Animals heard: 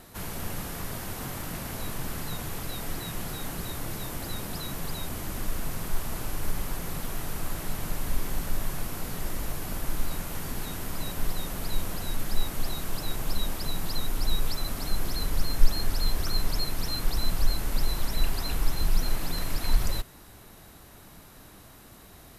American Pipit